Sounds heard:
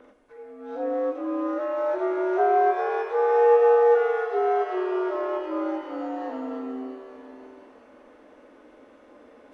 wind instrument and woodwind instrument, musical instrument, music